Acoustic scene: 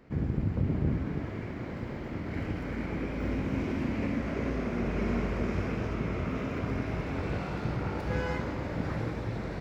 street